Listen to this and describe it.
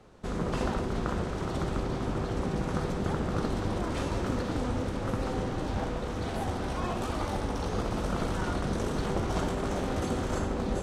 Train Station
Waiting for a train in Oslo, Norway. Recorded with a Sony PCMM10.
departure, People, railway, station, train, trains, wall